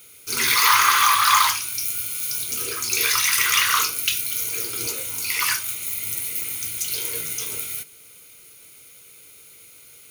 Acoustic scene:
restroom